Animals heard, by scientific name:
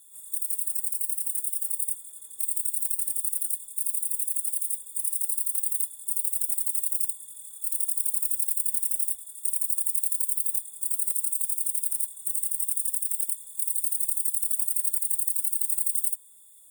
Oecanthus dulcisonans